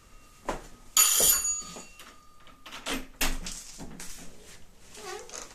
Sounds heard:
bell ringing, door open close, footsteps